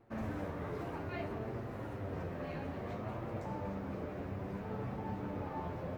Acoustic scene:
crowded indoor